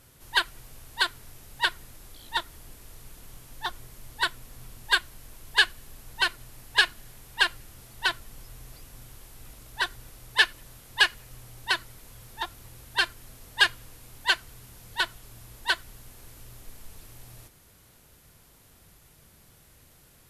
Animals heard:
Erckel's Francolin, Eurasian Skylark